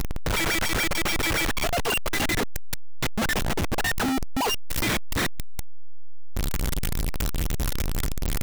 Is This All This Does
experimental, glitch, rythmic-distortion, bending, core, circuit-bent, coleco